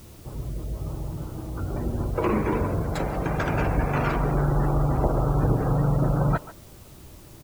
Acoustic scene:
elevator